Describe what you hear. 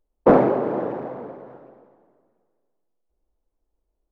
Blip Random: C2 note, random short blip sounds from Synplant. Sampled into Ableton as atonal as possible with a bit of effects, compression using PSP Compressor2 and PSP Warmer. Random seeds in Synplant, and very little other effects used. Crazy sounds is what I do.
processed, electro, club, bounce, acid, dance, sound, synth, electronic, porn-core, synthesizer, techno, 110, noise, glitch-hop, hardcore, glitch, rave, trance, blip, resonance, random, sci-fi, effect, bpm, dark, lead, house